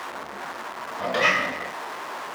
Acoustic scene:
elevator